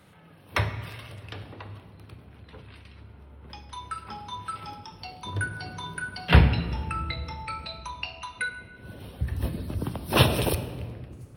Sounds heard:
phone ringing, wardrobe drawer open close